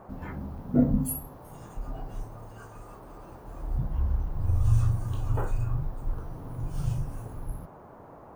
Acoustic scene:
elevator